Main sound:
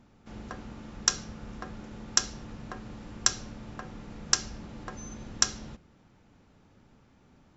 valve